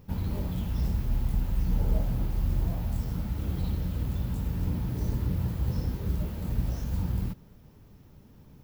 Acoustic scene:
residential area